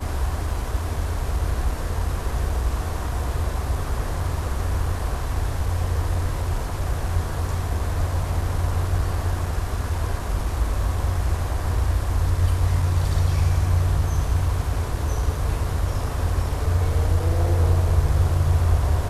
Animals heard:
unidentified bird